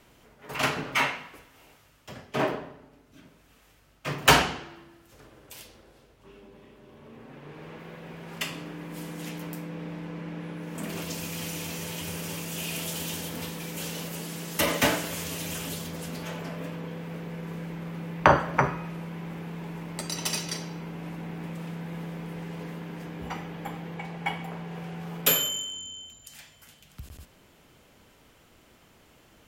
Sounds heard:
cutlery dishes, microwave, running water